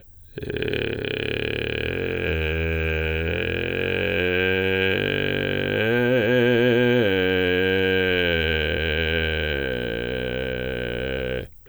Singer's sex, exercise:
male, arpeggios